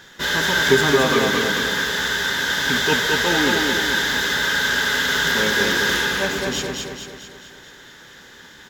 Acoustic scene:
cafe